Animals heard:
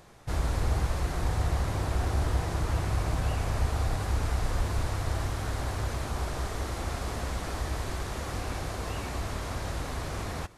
unidentified bird